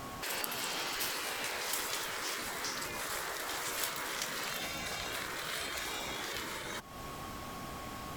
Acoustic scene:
park